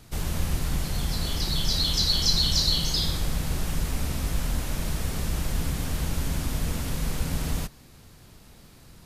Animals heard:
Ovenbird